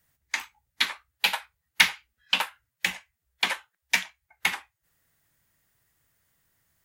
Old keyboard
Recording of an old computer keyboard with space between each key press.